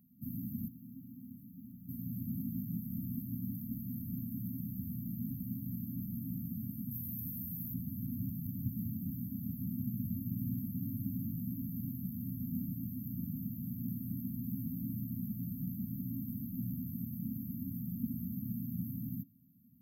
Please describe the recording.
People talking in Korean, motorbike, water. At Noryangjin Fish Market.
20120718